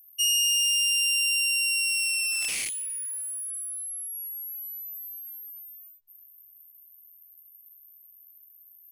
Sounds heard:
screech